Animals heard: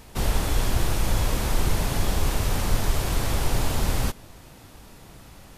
Blue Jay